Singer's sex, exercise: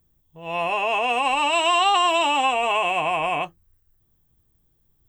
male, scales